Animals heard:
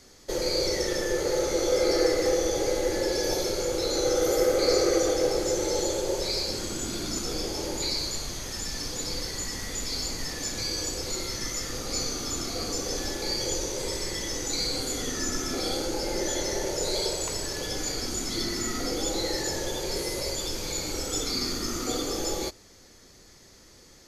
Amazonian Pygmy-Owl